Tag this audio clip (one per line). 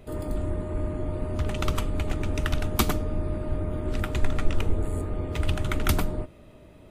8-bit
computer
microprocessor
start
startup